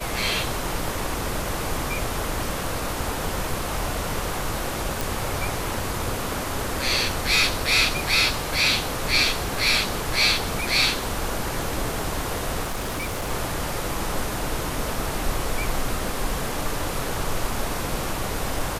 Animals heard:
Steller's Jay